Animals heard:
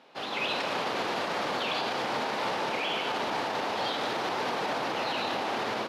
Common Yellowthroat